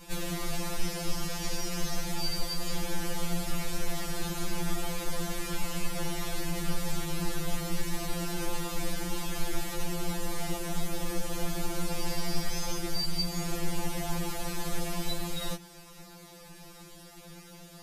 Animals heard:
Black-capped Chickadee, Black-throated Green Warbler, Northern Parula